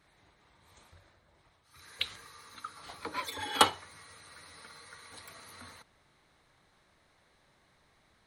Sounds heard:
cutlery dishes, running water